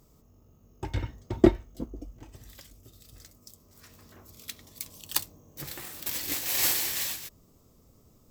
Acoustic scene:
kitchen